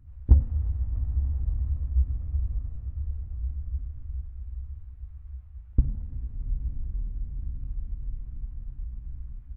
Thumps, Clangs and Booms - in space!
A series of different thumps, clangs and booms with a huge reverb. These are good for big, spacial scenes, contrasty cuts, dark themes, horror / suspense.
Live recording processed in Logic.
This is because it has been used (in its entirety!) on the ending of the song "Aliena" by a Italian band called Bioscrape. While that is totally cool and I'm kinda honored, I didn't have in mind that this would render all use of any part of the sound effect in all future and - I guess - all previous audiovisual productions illegal, both by myself and everyone else.
I guess that's the price you pay for giving things away for free.
so let's see. If it doesn't work, I will upload a modified version of this sound that hopefully will trick Content ID.
big, boom, clang, compact, concrete, creepy, dark, dense, echo, enormous, evil, gigantic, hollow, huge, impact, long, metal, metallic, open, space, struck, thick, thump, unearthly